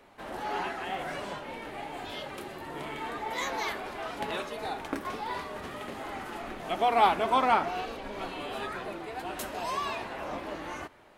Parents waiting their kids in the door of the school, talking in Spanish and walking. Kids, children talking and laughing.
20120326